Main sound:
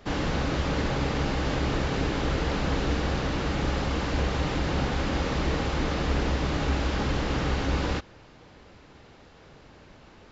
fan